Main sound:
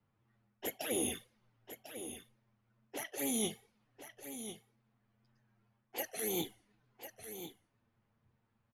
throat clearing